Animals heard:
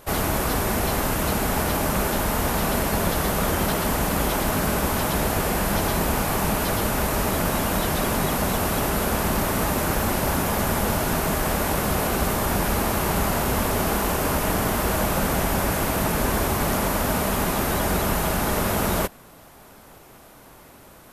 Rock Wren